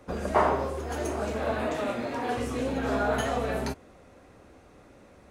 Jazzy café ambience
Very eased atmosphere in a busy café in Brno, CZR. Jazz music in the background, people talking, mugs tinkling, coffee making...
In case you use any of my sounds, I will be happy to be informed, although it is not necessary.
ambiance, ambience, ambient, atmosphere, background, background-sound, bar, brno, caf, chatter, field-recording, people, restaurant, talk, talking